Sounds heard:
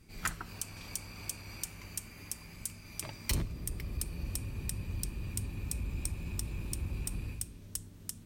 fire